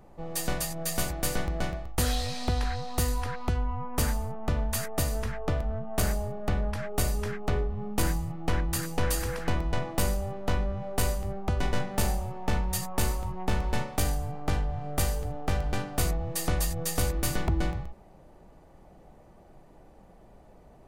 retro digital punk madcool loop
Created in LMMS. Video-game type feel adventure loop. Crashes, kicks, percussion and drone.
drum, techno, synth, bass, electro, punk, dance, loop, digital, trance, retro, madcool, electronic, house